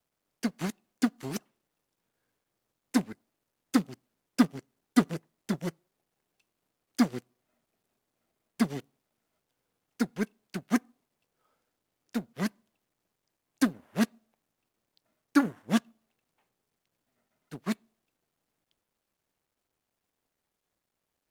Some mediocre DJ scratch SFX - all done with my vocals, no processing.